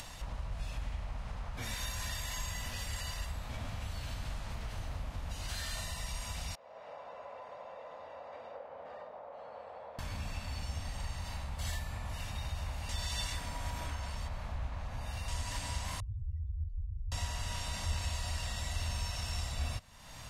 2013-08-30 forward reverse train 01
At the end of a train yard, a locomotive pulls up directly in front of my location and stops for a while. Then it pulls forward with a bunch of cars attached. Then it reverses back into the yard eventually.
Recorded with a stereo pair of Sennheiser MKH 8020 mics into a modified Marantz PMD661.
bang, city, engine, field-recording, geotagged, locomotive, loud, metal, metallic, motor, noisy, oregon, portland, rail, railroad, scrape, squeak, train, transportation, urban